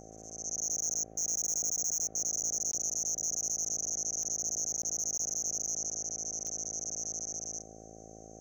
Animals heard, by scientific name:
Svercus palmetorum